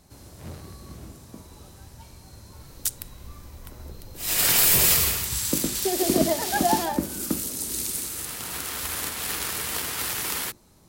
July 4th, sparklers, kids, fireworks
kids, sparklers, july-4